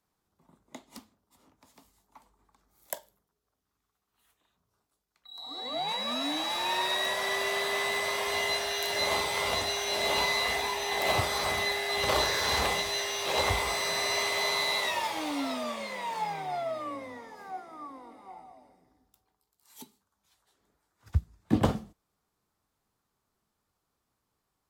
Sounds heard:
vacuum cleaner